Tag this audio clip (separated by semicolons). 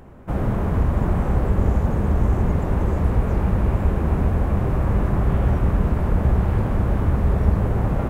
barcelona; field-recording; exterior; port; ambience; atmosphere; ambiance